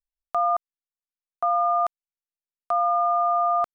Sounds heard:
telephone, alarm